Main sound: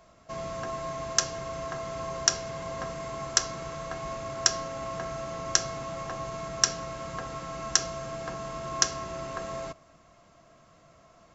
valve